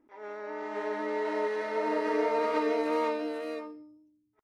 creepy violin
anxiety, anxious, bogey, creepy, dramatic, evil, film, haunted, nightmare, sinister, suspense, terrifying, terror, thrill, violin